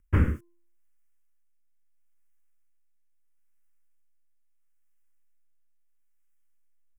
Sci Fi Gun Fires 1
Unlike my second sci-fi gun firing, this one requires no recharge time. This one shoots immediately. You may be interested to know that I actually created this using a free timpani sample I'd found. I'd spread it across multiple keys and pitches and was working on just a quick rise-and-rumble when I discovered that multiple played together created not a huge, loud drum beat, but this. Interesting, eh?
fi, laser, sci